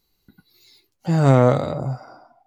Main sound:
sigh